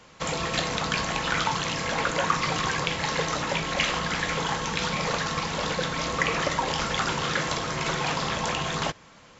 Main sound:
pump